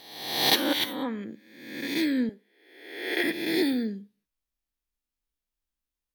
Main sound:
throat clearing